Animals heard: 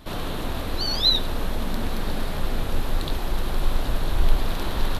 Hawaii Amakihi